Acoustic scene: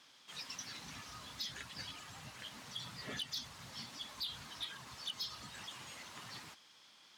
park